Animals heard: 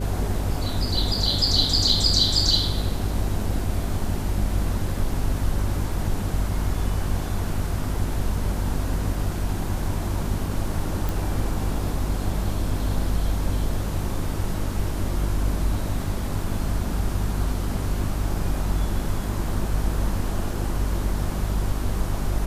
Hermit Thrush, Ovenbird